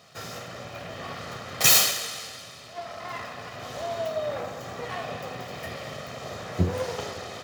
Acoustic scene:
crowded indoor